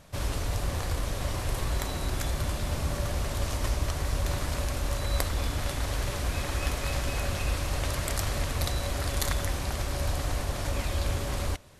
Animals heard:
Black-capped Chickadee, Tufted Titmouse